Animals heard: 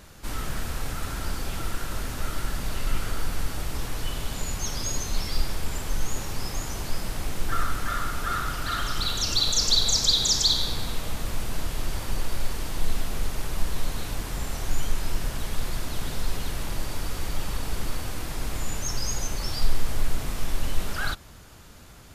American Crow, Brown Creeper, Common Yellowthroat, Dark-eyed Junco, Ovenbird